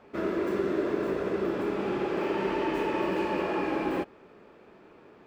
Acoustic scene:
subway station